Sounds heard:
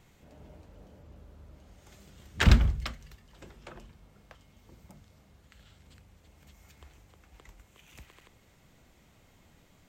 window open close